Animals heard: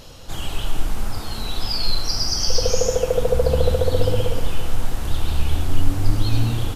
Black-throated Blue Warbler, Eastern Wood pewee, Pileated Woodpecker, Red-eyed Vireo